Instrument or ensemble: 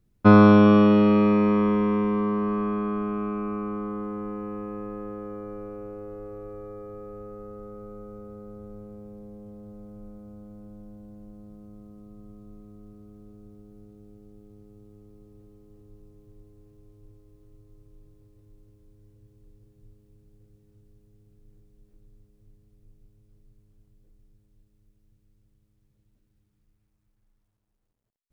grand piano